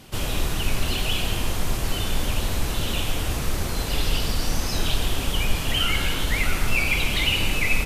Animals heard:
Black-throated Blue Warbler, Red-eyed Vireo, Rose-breasted Grosbeak